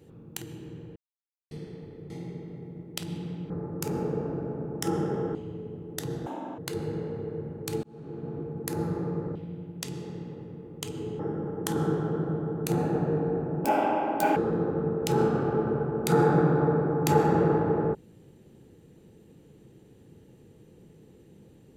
Clock Horror (One Shot)
fear, Eery, Sinister, Clock, Ambient, Slowly, Ticking, tick, Sounddesign, Swell, Spooky, slow, Creepy, Atmosphere, Horror, Terror, Scary, Dark, Evil